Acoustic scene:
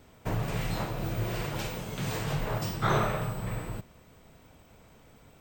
elevator